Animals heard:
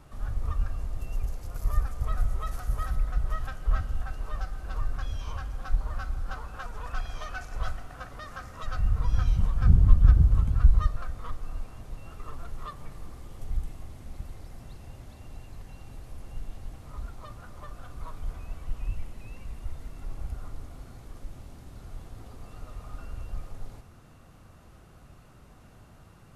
Canada Goose, Tufted Titmouse